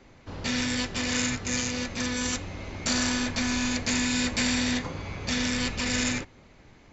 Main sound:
slide rail